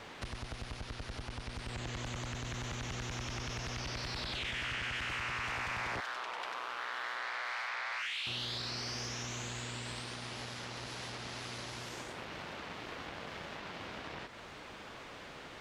Radio Noise 6
Some various interference and things I received with a shortwave radio.
Radio, Radio-Static, Static, Interference